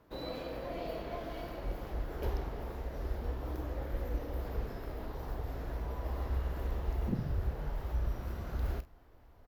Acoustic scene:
subway station